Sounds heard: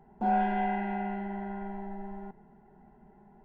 gong, percussion, musical instrument, music